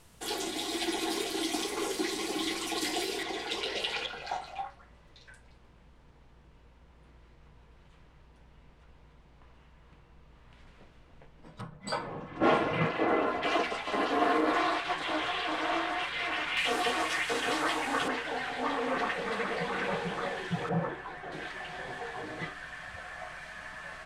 A full bathroom sequence, short wiz, flush, handwashing.